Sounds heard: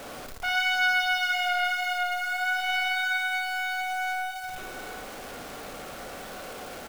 trumpet, brass instrument, musical instrument, music